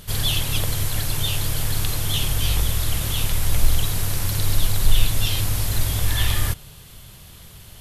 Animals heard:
Erckel's Francolin, Hawaii Amakihi